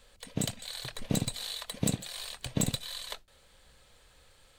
Field recording on an 18" 2-stroke gas chainsaw.